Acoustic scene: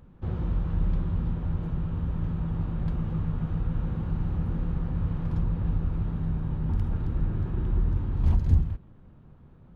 car